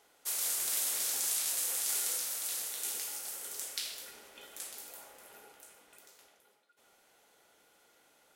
WATER SHOWER 001
Someone taking a real shower with ceiling height rain shower head.